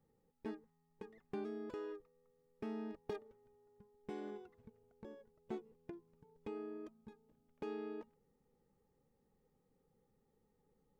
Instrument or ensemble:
acoustic guitar